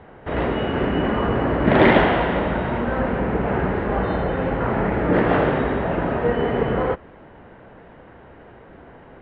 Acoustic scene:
subway station